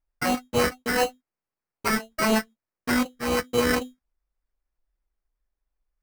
Modern Roots Reggae 14 090 Bmin A Samples
090, 14, A, Bmin, Modern, Reggae, Roots, Samples